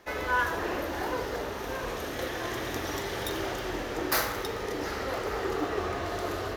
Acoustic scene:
residential area